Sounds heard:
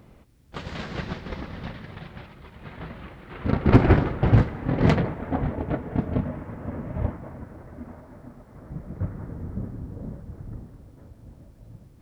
thunder, thunderstorm